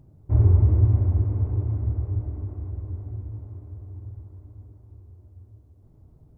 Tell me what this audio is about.
Wooden stairs impact 1(Eq,rvrb,MSEq,lmtr)
Atmospheric impact sound. Enjoy it. If it does not bother you, share links to your work where this sound was used.
Note: audio quality is always better when downloaded.
bass, boom, boomer, cinematic, drum, effect, film, filmscore, fx, game, hit, impact, kick, low, metal, motion, movie, riser, score, sfx, sound, sound-design, stairs, stinger, swish-hit, swoosh, trailer, transition, whoosh, woosh